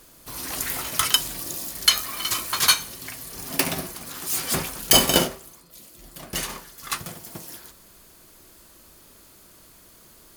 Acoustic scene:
kitchen